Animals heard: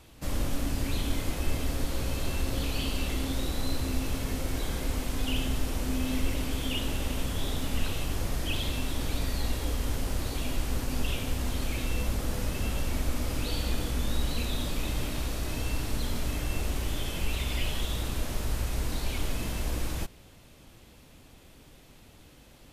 Eastern Wood pewee, Red-breasted Nuthatch, Red-eyed Vireo, Scarlet Tanager